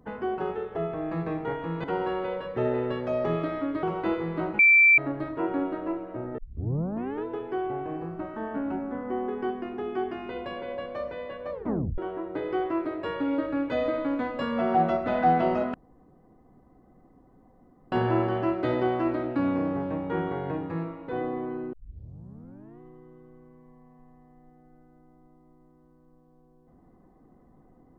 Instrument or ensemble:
solo piano